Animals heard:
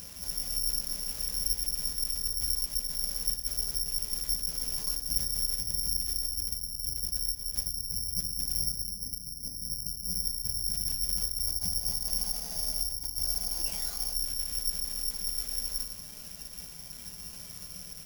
Hawaii Amakihi, House Finch